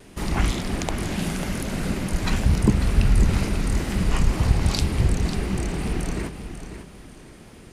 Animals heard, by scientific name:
Stauroderus scalaris